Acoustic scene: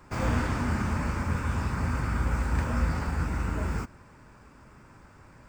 residential area